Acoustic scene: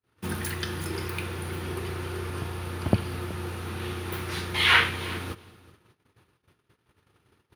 restroom